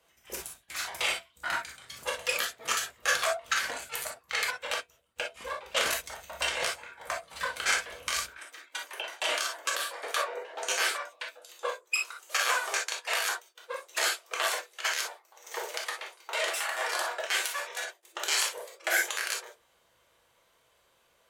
Squeaky Rattling Bike
Borrowed my host's bike in Bremen and just had to record all the chaotic sounds it made.
If my sounds have been useful, you can support me and receive a 1.6GB collection of recordings.